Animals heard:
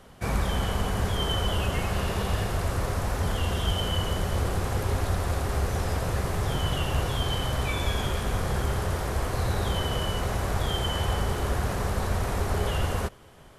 Red-winged Blackbird